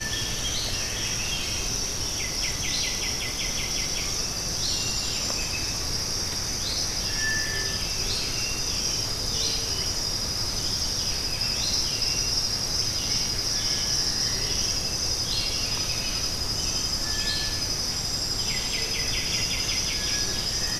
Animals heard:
Black-billed Thrush, Boat-billed Flycatcher, Buff-throated Saltator, Striped Cuckoo, Thrush-like Wren, Undulated Tinamou, White-winged Becard, unidentified bird